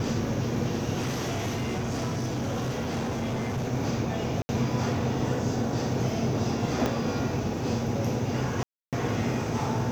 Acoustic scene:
crowded indoor